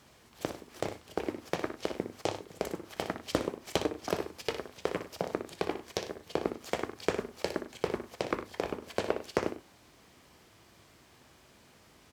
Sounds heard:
run